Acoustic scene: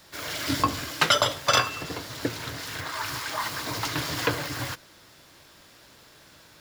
kitchen